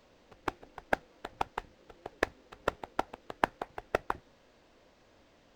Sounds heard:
tap